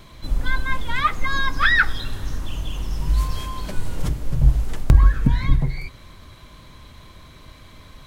Sounding play
recording of children playing from other side of fjord, close to Molde, Norway; afternoon June 24
play,children, norway, summer_afternoon
play, children, summer, afternoon, norway